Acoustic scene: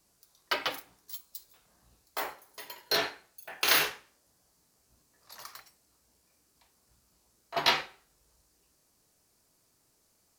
kitchen